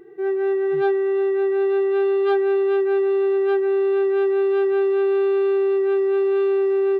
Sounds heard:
wind instrument and woodwind instrument, musical instrument, music